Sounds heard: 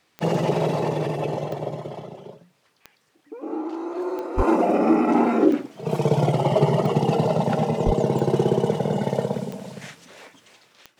growling, animal